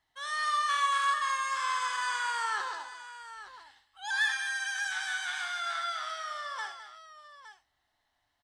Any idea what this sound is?
Evil/dark/painful. dying scream
hurt, female